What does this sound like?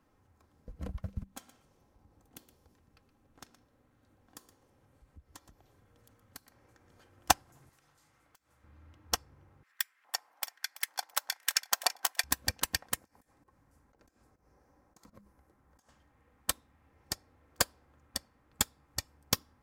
We will use this sounds to create a sound postcard.
spain, sonicsnaps, sonsdebarcelona, doctor-puigvert, barcelona